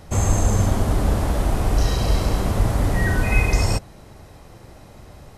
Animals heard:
Wood Thrush